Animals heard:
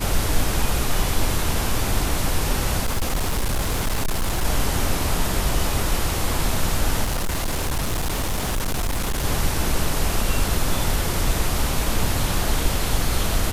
Hermit Thrush, Ovenbird